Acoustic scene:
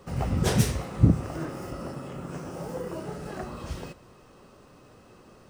residential area